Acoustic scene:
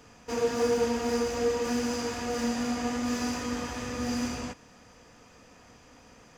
subway station